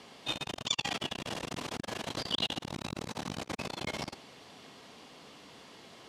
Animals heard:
Black-throated Blue Warbler, Eastern Wood pewee, Red-eyed Vireo, Veery, Yellow-bellied Sapsucker